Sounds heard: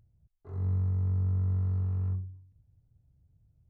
bowed string instrument, musical instrument, music